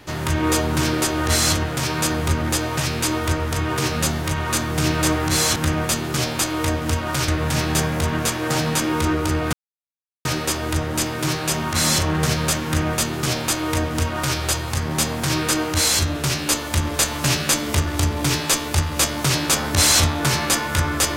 on my way
Rhytm recorded rather lofi on bad equipment and childish bontempi
harsh, lo-fi